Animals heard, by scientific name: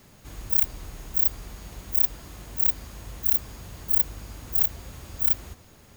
Pterolepis spoliata